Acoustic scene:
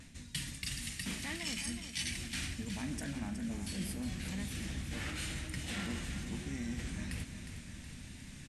restaurant